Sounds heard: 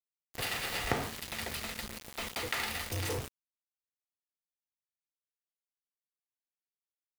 crackle